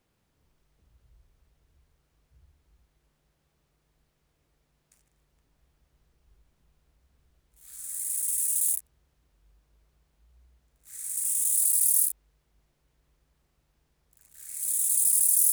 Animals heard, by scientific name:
Chorthippus biguttulus